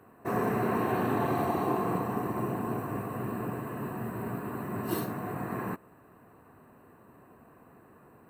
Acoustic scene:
street